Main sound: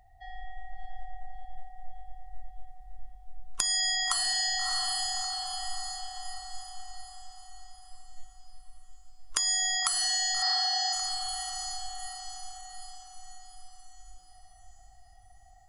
bicycle